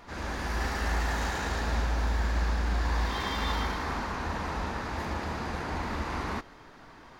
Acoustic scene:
residential area